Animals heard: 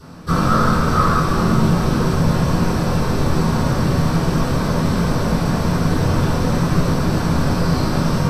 American Crow, Black-throated Blue Warbler